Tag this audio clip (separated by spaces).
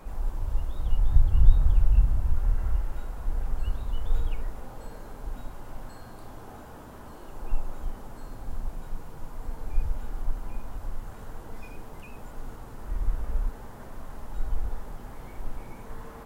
outdoor atmosphere patio field-recording